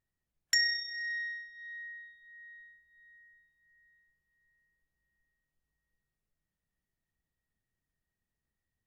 Hand Bells, A#/Bb, Single
A single hand bell strike of the note A#/Bb.
An example of how you might credit is by putting this in the description/credits:
The sound was recorded using a "H1 Zoom V2 recorder" on 15th March 2016.
A, A-sharp, Bb, bells, bright, instrument, percussion, sharp, single